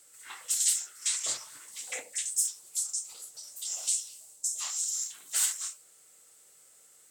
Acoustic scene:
restroom